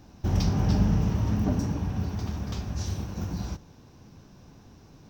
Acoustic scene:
bus